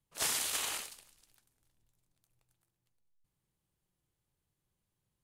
water - ice - cooler - dumping a cooler full of ice off of a second story railing 01
Dumping a cooler full of ice cubes off of a second story railing onto grass.
dumped, dumping, grass, percussive, water, splash, ice-cubes, impact, crash, wet